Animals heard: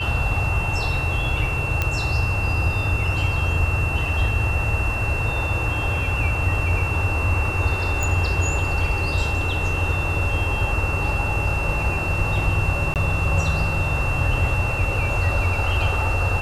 Baltimore Oriole, Black-capped Chickadee, Brown-headed Cowbird, Gray Catbird, Song Sparrow